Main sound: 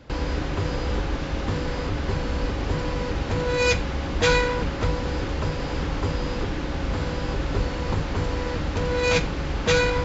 slide rail